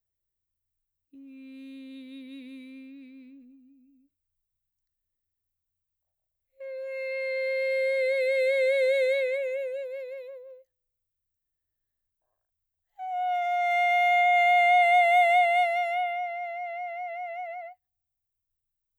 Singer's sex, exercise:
female, long tones